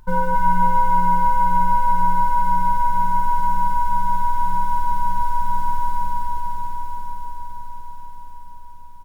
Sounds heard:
musical instrument, music